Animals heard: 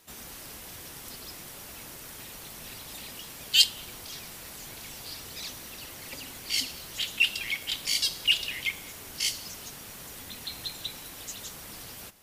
African Gray Flycatcher, Fork-tailed Drongo, Gray Wren-Warbler